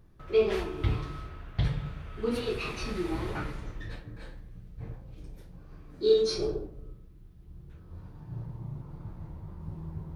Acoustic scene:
elevator